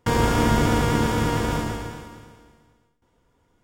PPG 011 Dissonant Organ Chord E1
This sample is part of the "PPG
MULTISAMPLE 011 Dissonant Organ Chord" sample pack. It is a dissonant
chord with both low and high frequency pitches suitable for
experimental music. In the sample pack there are 16 samples evenly
spread across 5 octaves (C1 till C6). The note in the sample name (C, E
or G#) does not indicate the pitch of the sound but the key on my
keyboard. The sound was created on the PPG VSTi. After that normalising and fades where applied within Cubase SX.
dissonant, multisample, ppg